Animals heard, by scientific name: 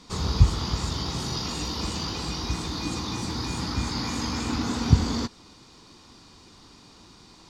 Cryptotympana holsti